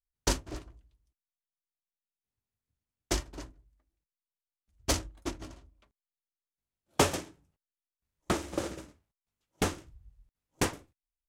banging window wooden frame
Banging a small window frame
bang, wooden